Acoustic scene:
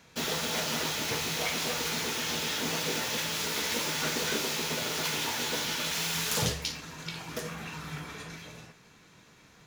restroom